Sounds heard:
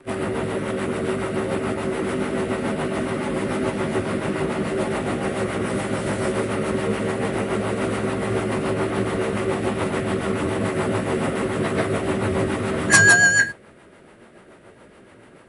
microwave